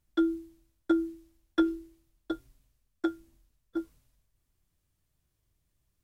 african sound 1
Some notes from an african instrument
percussion, perc, sound, african